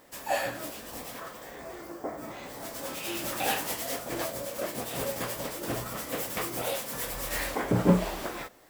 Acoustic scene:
restroom